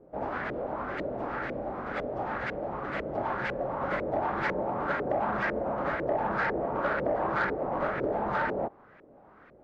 Petunia engine 1
Recording made in the engine room of a DFDS Seaways containership while the motor was starting um for departure.